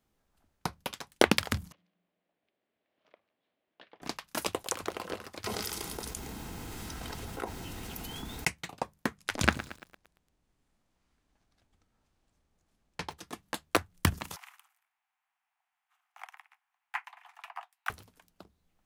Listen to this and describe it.
Stones hit, rolled and scratched. Recorded with a Sony PCM-D50.
[NB: earlier commentary as "pan oscillation" was a mistake]